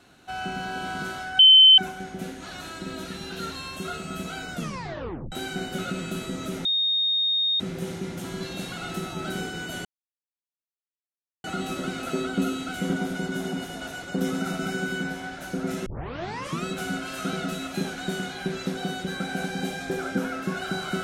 Chinese Ritual music for ghost festival 1
Recorded at a ritual performed in a public housing estate during Chinese Ghost Festival. I guess it is to pray for the prosperity of the area. Recorded on iPhone SE with Zoom iQ5 and HandyRec.
Chinese-ritual-music, field-recording, Ghost-festival, Hong-Kong, Suona